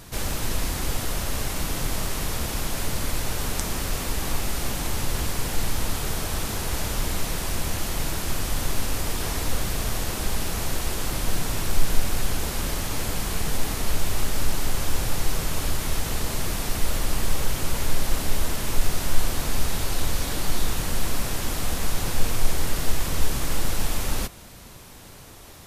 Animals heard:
Ovenbird